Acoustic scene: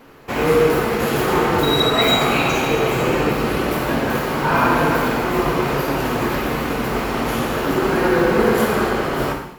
subway station